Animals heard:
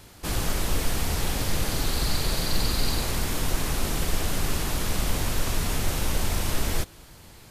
Pine Warbler